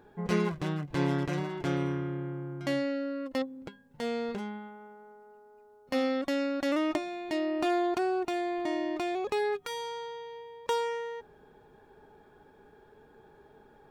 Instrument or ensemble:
acoustic guitar